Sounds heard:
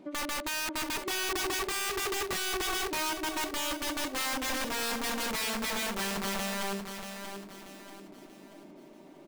wind instrument and woodwind instrument, musical instrument, music